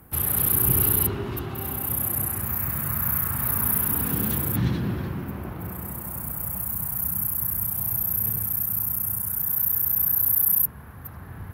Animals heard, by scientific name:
Orchelimum gladiator